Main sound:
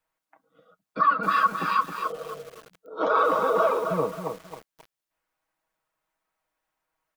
cough